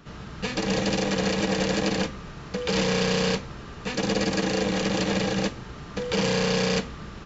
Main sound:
slide rail